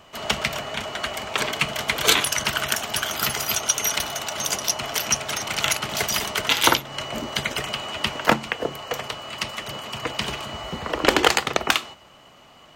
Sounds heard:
keyboard typing, keychain, vacuum cleaner